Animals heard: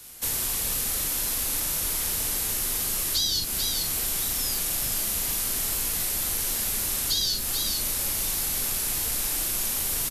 Hawaii Amakihi, Hawaiian Hawk